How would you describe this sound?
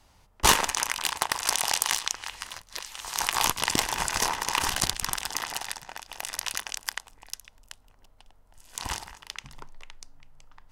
Bones crunch human bone 3
the sound of someone's bones getting chrunch
bone, crunch, gore